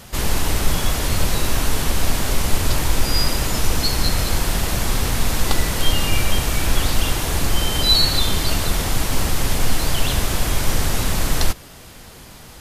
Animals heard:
Hermit Thrush, Red-eyed Vireo, Unknown